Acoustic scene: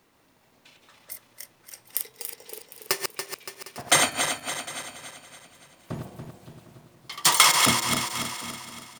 kitchen